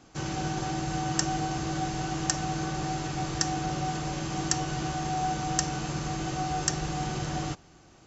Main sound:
valve